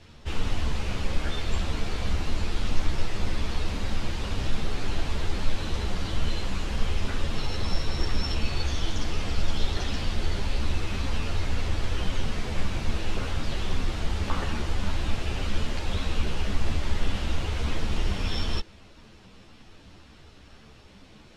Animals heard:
Black-throated Green Warbler, Chimney Swift, Red-eyed Vireo, Rose-breasted Grosbeak, Winter Wren